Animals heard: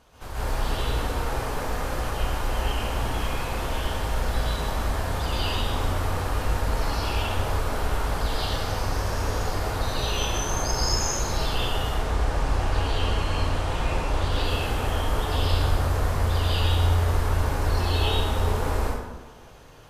Black-throated Green Warbler, Northern Parula, Red-eyed Vireo, Scarlet Tanager